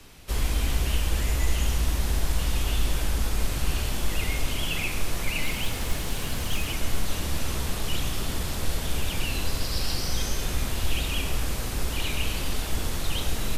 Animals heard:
American Robin, Black-capped Chickadee, Black-throated Blue Warbler, Eastern Wood pewee, Red-eyed Vireo